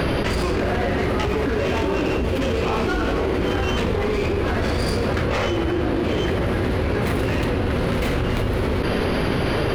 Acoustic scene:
subway station